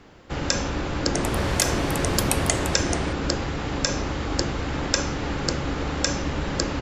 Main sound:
valve